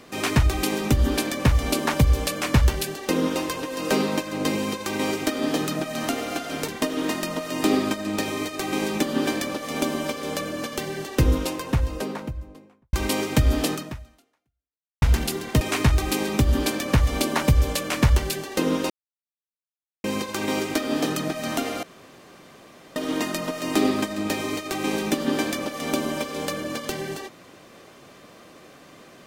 Cool Chill Beat Loop
A short chill loop I made in garageband on my ipod. thought it turned out pretty well.